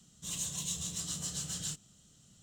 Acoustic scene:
restroom